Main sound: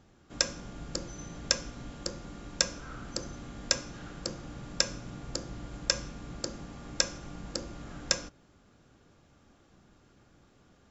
valve